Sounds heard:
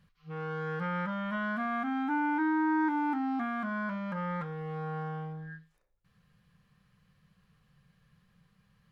wind instrument and woodwind instrument, musical instrument, music